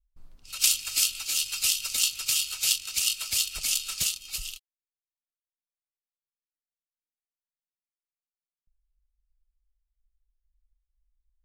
OWI Coffee bean shaking
shaking a large coffee jar
coffee, jar, shake, shaked, shaking